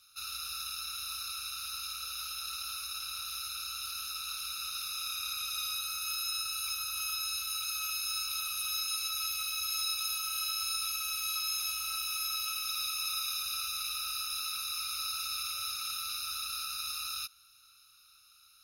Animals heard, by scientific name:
Macrosemia kareisana